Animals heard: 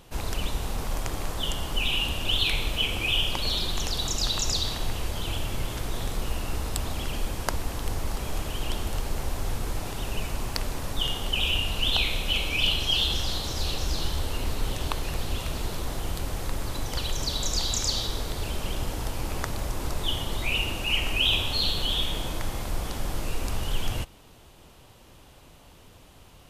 Ovenbird, Red-eyed Vireo, Scarlet Tanager